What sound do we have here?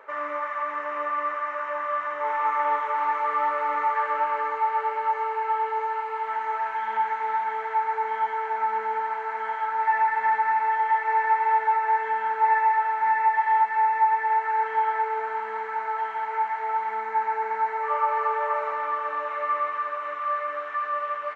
Mistery Solved
Sinister beginning, followed by calm tones. Playing my keyboard, slow notes. Used it for background for narration of a video about the universe.